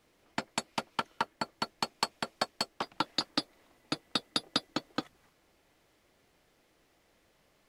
tap hammer small piece of metal gentle hits